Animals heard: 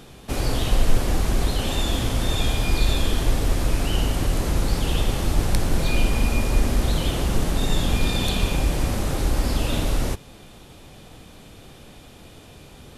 Blue Jay, Red-eyed Vireo